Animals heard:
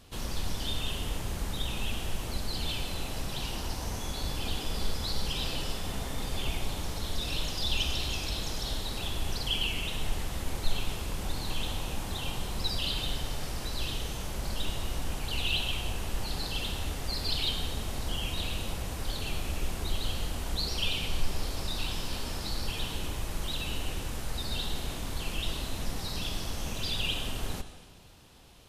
Black-throated Blue Warbler, Ovenbird, Red-eyed Vireo, White-throated Sparrow